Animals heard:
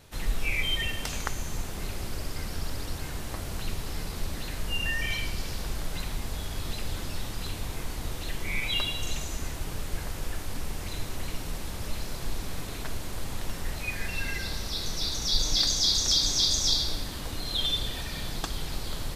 American Robin, Hermit Thrush, Ovenbird, Pine Warbler, Wood Thrush